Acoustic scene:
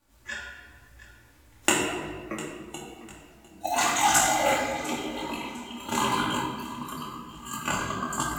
kitchen